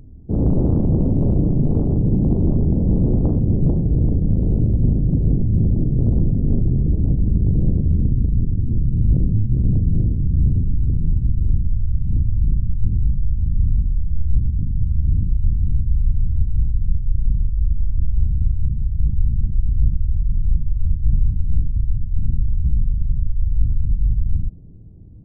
Demo of a range of various sounds from cross-modulating two sine waves.
This is a demonstration of a noise production technique -- this sound is not likely to be particularly useful on its own, though you may find certain sections to be good source material for further processing toward some goal. This is noise produced by cross-modulating two sine wave oscillators, with both frequency and amplitude modulation used, plus a variable delay in the frequency modulation that is varied by a low-pass filtered product of the outputs. This is as opposed to using a white noise (random) source and then modifying its output (especially with filters) -- here, no random noise source is employed. The two oscillators feed the left and right channel, but a certain amount of a composite signal is mixed into both to form a solidifying center -- that center signal is taken from the product of the two and simply filtered with a 9-sample moving average.